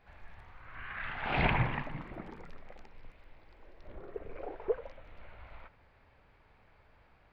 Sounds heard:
waves and surf, ocean, water